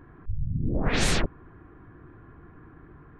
filtered noise, supposed to symbolize 'making something larger'
nice, swoosh, noise, effect, earcon